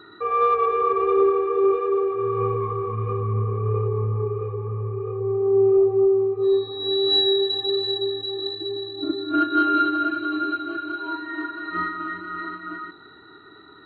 Samurai Jugular - 05
A samurai at your jugular! Weird sound effects I made that you can have, too.
dilation, effect, experimental, high-pitched, sci-fi, sfx, sound, spacey, sweetener, time, trippy